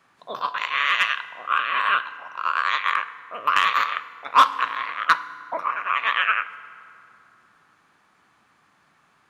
sound I made with my voice
Gollum, retch, vocal, voice